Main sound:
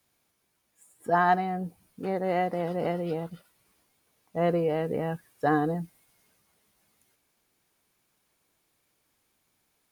sigh